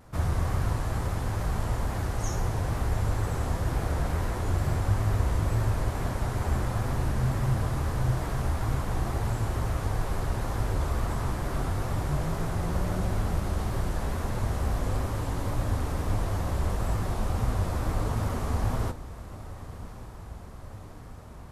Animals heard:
Eastern Kingbird